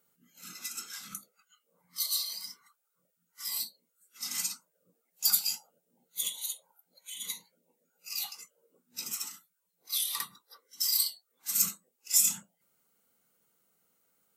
Created for a scene in which someone is browsing the selections on a rack at a clothing store -- the sound of clothes hangers sliding across a metal rod. First slow, then medium, then fast.